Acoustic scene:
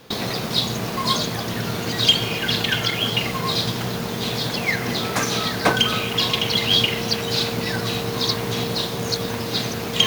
park